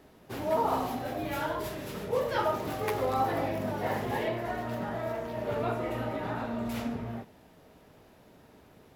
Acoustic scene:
cafe